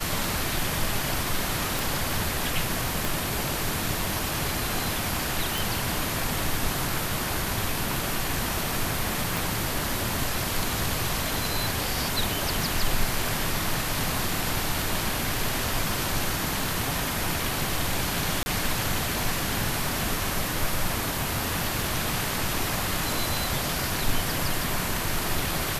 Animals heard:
Gray-crowned Rosy-Finch, White-crowned Sparrow